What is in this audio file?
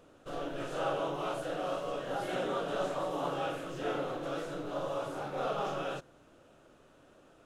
Ganze Gompa monks puja དཀར་མཛེས
dr1 field recording inside ganze gompa, tibet, of the monks morning meditation prayer ritual.
buddhist, chanting, monastery, temple